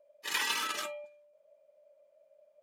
Dragging Garden Spade Against Concrete 1
Recording of me dragging a garden spade against a concrete floor.
Mid and high frequency scrape of metal spade against concrete.
Recorded with a Zoom H4N Pro field recorder.
Corrective Eq performed.
This could be used for the action the sound suggests, or for an axe being dragged ominously against a stone floor.
This was originally used in a project. It was used for a character dragging an axe over a barn floor.
See project at